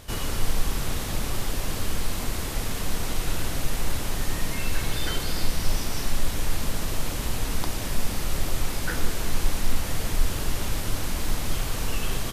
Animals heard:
Hermit Thrush, Northern Parula, Scarlet Tanager